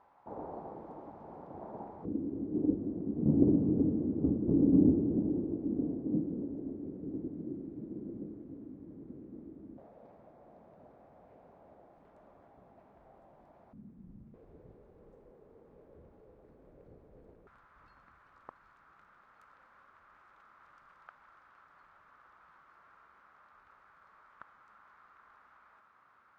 Light rain and thunder claps to close off summer. The classic development of a thunder storm with the wind playing around. Recorded with a Sony PCM-M10.